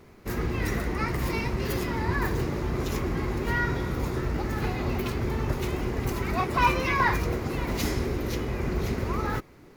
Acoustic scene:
residential area